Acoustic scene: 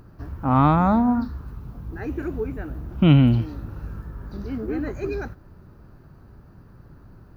park